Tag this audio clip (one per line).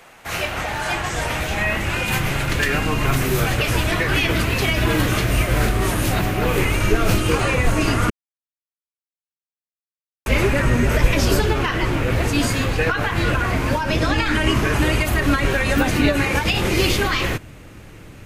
people
market
figueres